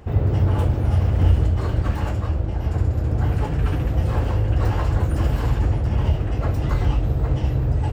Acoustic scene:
bus